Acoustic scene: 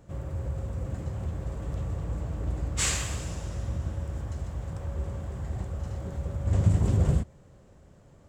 bus